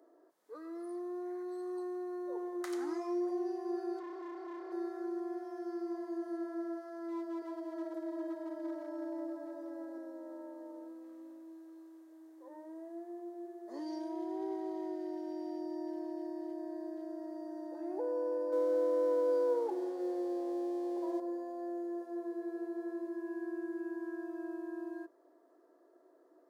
Sudet ulvovat / Wolves howling, small pack, frost snapping
Pieni lauma susia ulvoo. Välillä pakkanen naksahtaa puissa.
Paikka/Place: Suomi / Finland / Ähtäri
Aika/Date: 21.04.1994
Wolf, Susi, Finnish-Broadcasting-Company, Suomi, Field-Recording, Wildlife, Wild-Animals, Finland, Soundfx, Yleisradio, Tehosteet, Animals, Yle